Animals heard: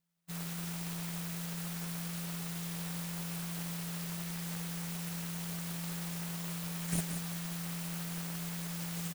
Hawaii Amakihi